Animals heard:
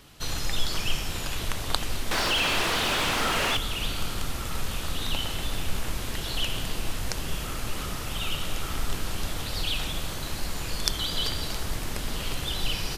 American Crow, Black-throated Blue Warbler, Red-eyed Vireo, Winter Wren